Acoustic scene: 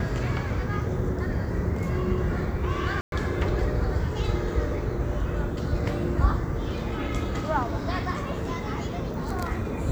park